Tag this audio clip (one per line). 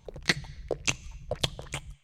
vocal
Suck
baby
sucking
pacifier